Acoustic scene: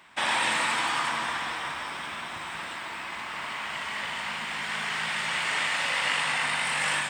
street